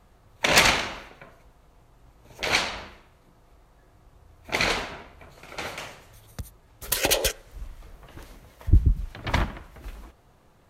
A little sound effect quickly recorded for the sound of bagging a purchase.